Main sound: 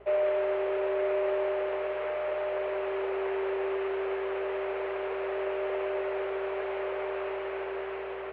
piano